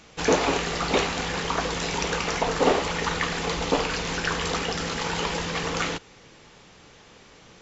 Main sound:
pump